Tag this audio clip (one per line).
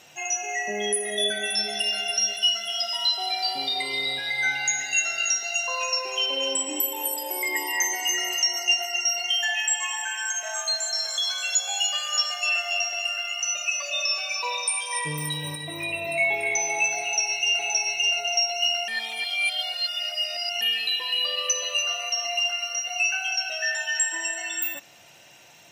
ambience
scary
ambient
horror